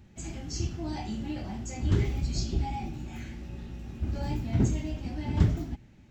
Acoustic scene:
subway